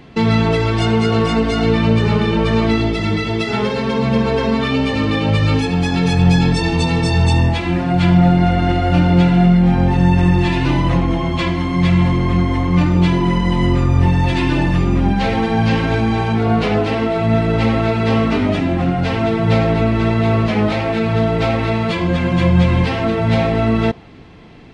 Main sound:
violin